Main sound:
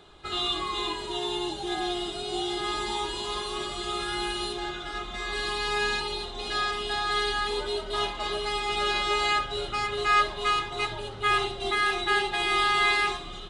horn honk